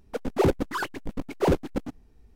FLoWerS 130bpm Oddity Loop 018
Another somewhat mangled loop made in ts404. Only minor editing in Audacity (ie. normalize, remove noise, compress).
electro, experimental, loop, resonance